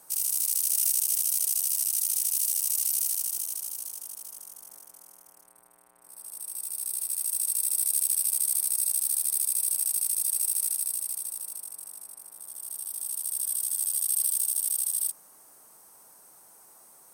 A cicada's stridulation was modeled digitally using a variant of granular/pulsar synthesis known as glisson synthesis.
bioacoustic, bioacoustics, cicada, communication, glisson, glisson-synthesis, granular, granular-synthesis, insect, pulsar, pulsar-synthesis, stridulation, synthesis